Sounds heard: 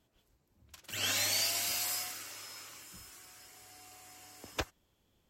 vacuum cleaner